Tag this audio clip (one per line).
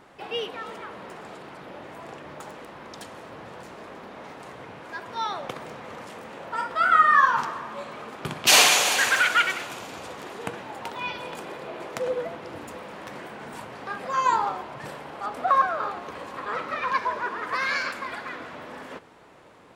childs
playground